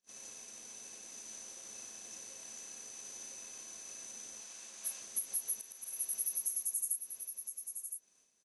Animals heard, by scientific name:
Isophya rectipennis